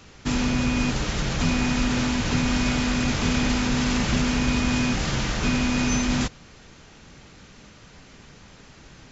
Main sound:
slide rail